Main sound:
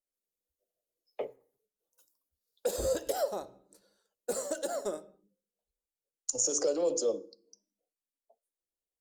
cough